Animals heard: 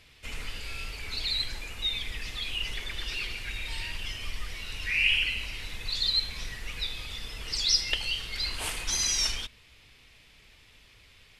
Apapane, Hawaii Akepa, Iiwi, Omao